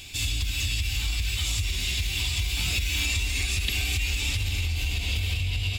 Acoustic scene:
car